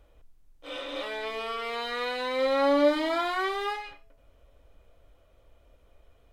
violin rise up 02
A short violin rise up. Recorded with zoom h4n.
bow, riser, Unprossessed, field, violin, string, clean, recording, distortion